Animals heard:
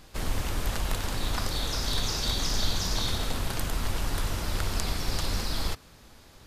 Ovenbird, Pine Warbler